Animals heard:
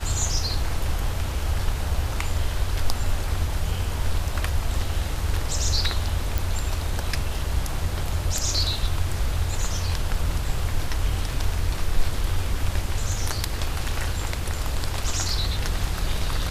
Black-capped Chickadee, Ovenbird